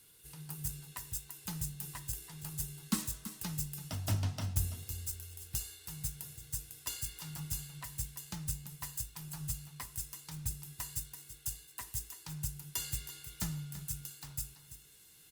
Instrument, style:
drum kit, afrocuban